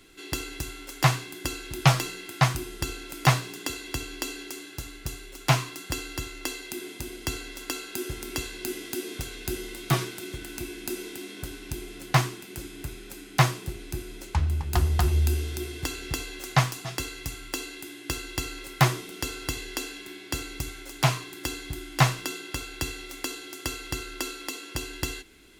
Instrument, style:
drum kit, latin